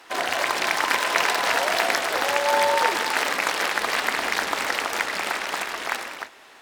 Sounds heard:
applause, human group actions